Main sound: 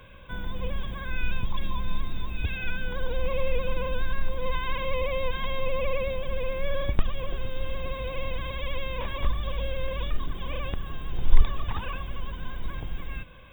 mosquito